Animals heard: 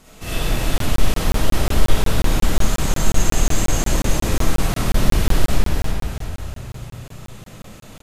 Black-and-white Warbler, Scarlet Tanager